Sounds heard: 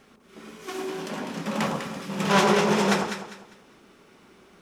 squeak